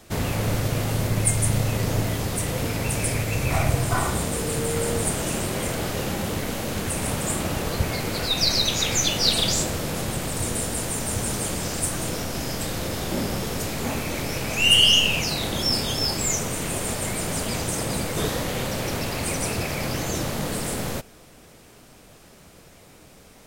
morning-birds short03
Recording taken in November 2011, at a inn in Ilha Grande, Rio de Janeiro, Brazil. Birds singing, recorded from the window of the room where I stayed, using a Zoom H4n portable recorder.
morning, field-recording, birds, bird, rio-de-janeiro, ilha-grande, brazil